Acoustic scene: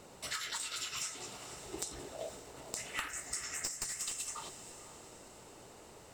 restroom